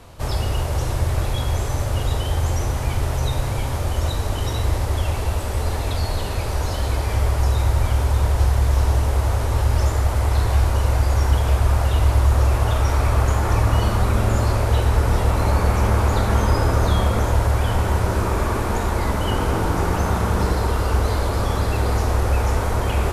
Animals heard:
Gray Catbird